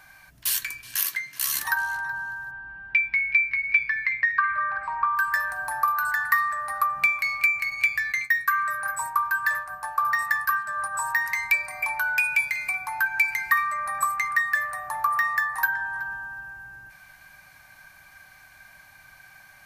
An automatic music box playing Beethoven's Fur Elise. Recorded with an iPhone, added compression and a little tape echo.